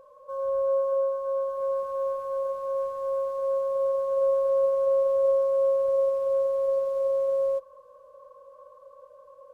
tibetan bowl3 251210
25.12.2010: about 14.00. my family home. the first day of Christmas. Jelenia Gora (Low Silesia region in south-west Poland).the tibetan bowl sound.
domestic-sounds, field-recording, instrument, tibetan-bowl, vibrate, vibration